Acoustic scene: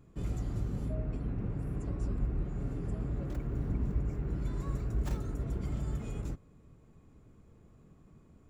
car